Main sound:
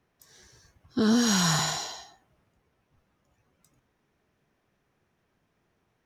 sigh